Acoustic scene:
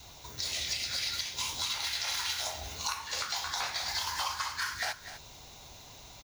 restroom